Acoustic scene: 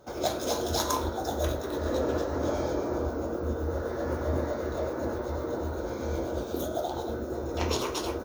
restroom